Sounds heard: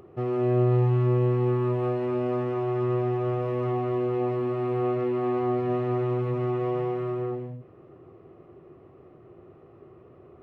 bowed string instrument, musical instrument, music